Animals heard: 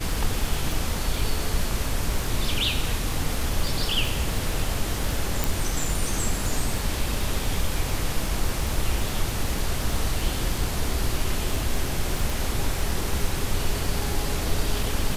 Blackburnian Warbler, Red-eyed Vireo